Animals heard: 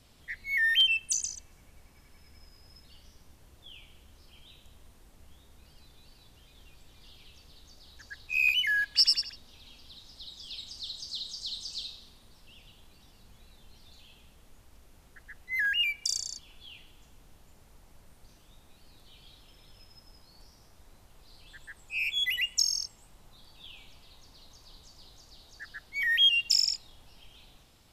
Black-and-white Warbler, Black-throated Green Warbler, Ovenbird, Red-eyed Vireo, Veery, White-breasted Nuthatch, Wood Thrush